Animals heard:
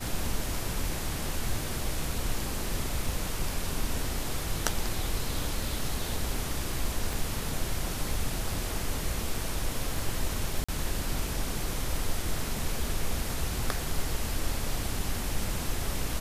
Ovenbird